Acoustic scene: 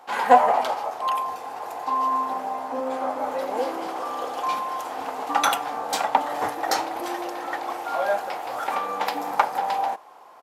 restaurant